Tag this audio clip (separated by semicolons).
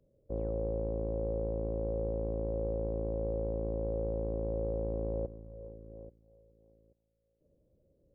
low; bass; acid